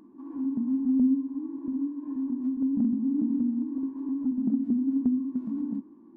This sample is part of the "Space Machine" sample pack. 2 minutes of pure ambient deep space atmosphere. Spooky boring pulsating space atmosphere.
ambient, drone, experimental, soundscape, space